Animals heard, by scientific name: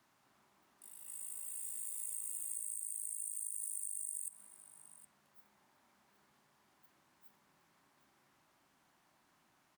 Tettigonia caudata